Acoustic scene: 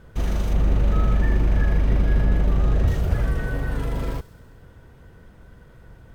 bus